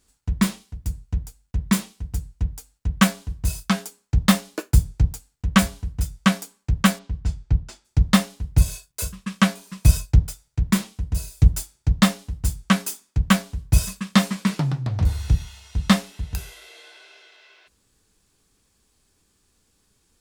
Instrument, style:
drum kit, rock